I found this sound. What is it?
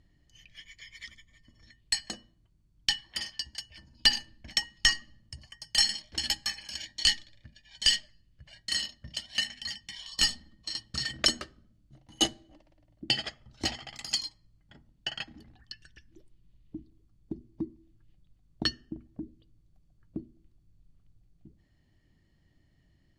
Dishes I moved around in the sink and against eachother. Some water and wet sounds too.
Recorded with Sony TCD D10 PRO II & Sennheiser MD21U.